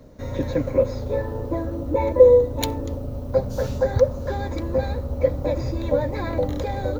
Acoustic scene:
car